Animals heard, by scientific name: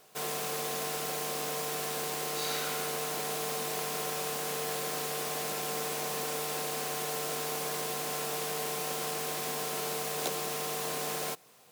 Chorthippus vagans